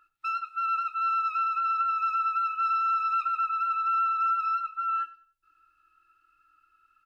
Part of the Good-sounds dataset of monophonic instrumental sounds.
instrument::clarinet
note::E
octave::6
midi note::76
good-sounds-id::924
Intentionally played as an example of bad-pitch-vibrato